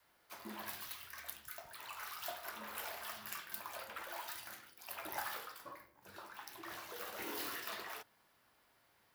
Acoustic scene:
restroom